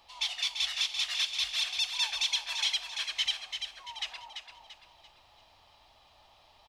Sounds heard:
bird, wild animals, animal